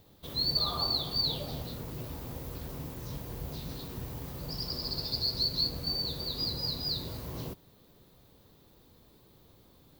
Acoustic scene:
park